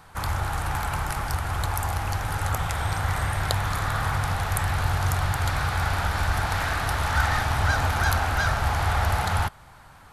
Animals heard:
American Crow, unidentified bird